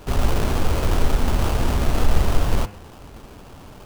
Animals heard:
Scarlet Tanager